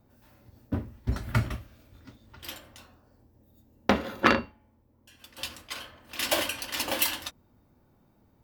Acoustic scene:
kitchen